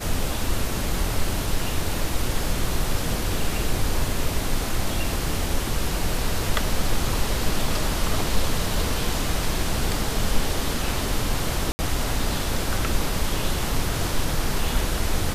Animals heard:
Red-eyed Vireo